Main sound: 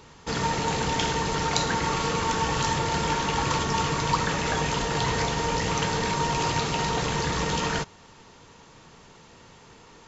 pump